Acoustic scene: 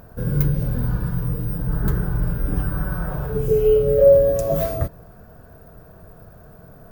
elevator